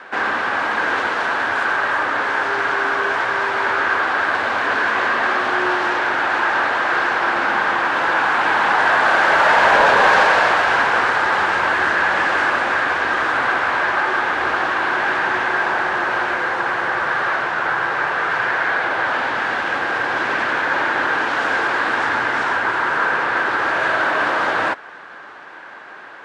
Traffic on I95 recorded from about 10 feet from the exit ramp recorded with HP laptop and Samson USB mic.
automotive, field-recording, interstate, traffic